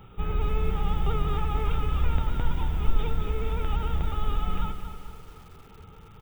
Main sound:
mosquito